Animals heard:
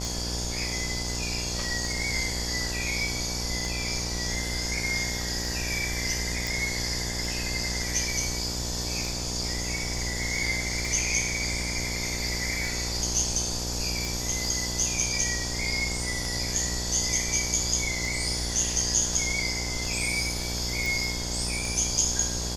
Amazonian Barred-Woodcreeper, Cinnamon-throated Woodcreeper, Hauxwell's Thrush, Little Tinamou, unidentified bird